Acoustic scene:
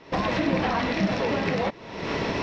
restaurant